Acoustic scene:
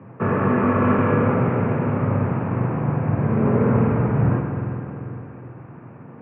street